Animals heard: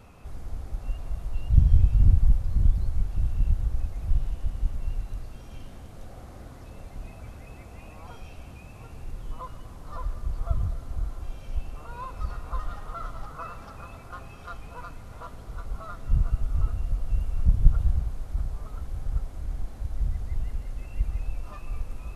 Blue Jay, Canada Goose, Tufted Titmouse, White-breasted Nuthatch